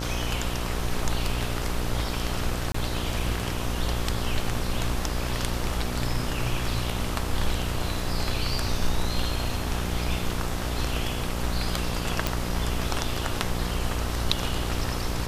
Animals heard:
Black-throated Blue Warbler, Eastern Wood pewee, Red-eyed Vireo